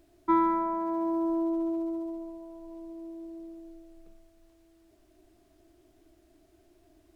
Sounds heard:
guitar, plucked string instrument, musical instrument, music